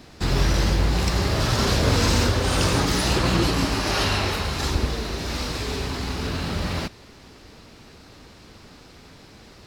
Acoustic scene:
street